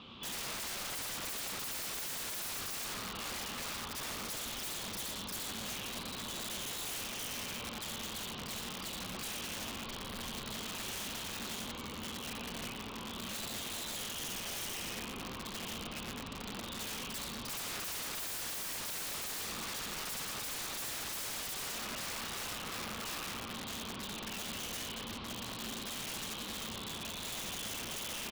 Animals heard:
Black-and-white Warbler, Ovenbird, Red-eyed Vireo, Veery, Wood Thrush, Yellow-bellied Sapsucker